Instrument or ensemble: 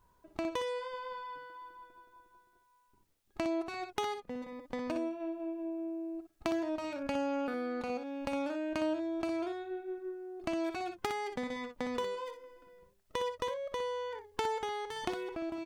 acoustic guitar